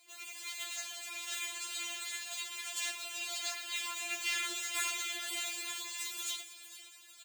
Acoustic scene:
restroom